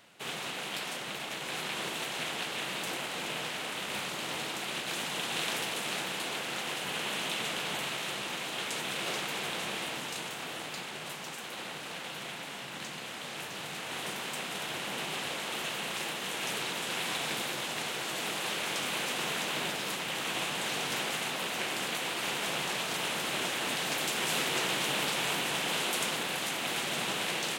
Canopy Rain
Rainstorm recorded under a plastic canopy.